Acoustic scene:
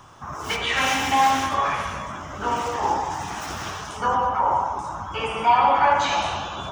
subway station